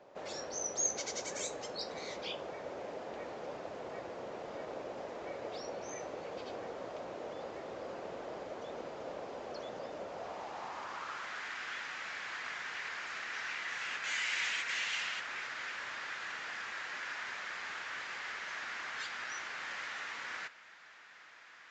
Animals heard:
African Gray Flycatcher